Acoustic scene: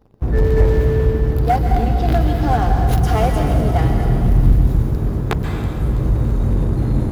car